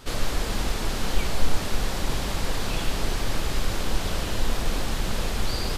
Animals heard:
Eastern Wood pewee, Red-eyed Vireo